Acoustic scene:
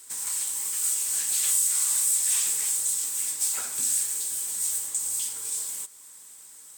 restroom